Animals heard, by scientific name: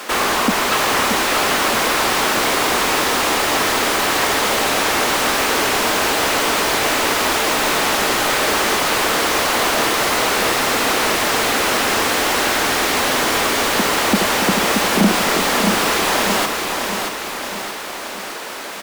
Chorthippus biguttulus